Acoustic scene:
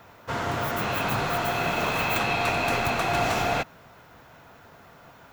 subway